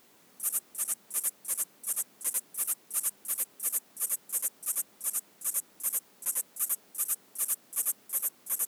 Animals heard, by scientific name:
Liara magna